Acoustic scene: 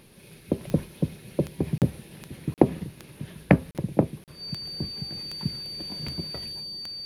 kitchen